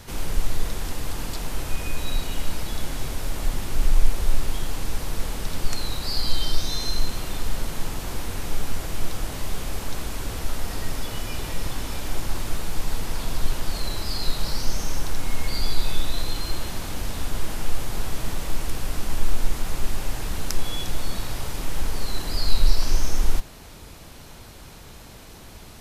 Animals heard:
Black-throated Blue Warbler, Eastern Wood pewee, Hermit Thrush